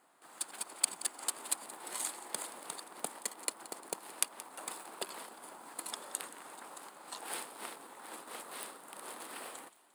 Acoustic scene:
street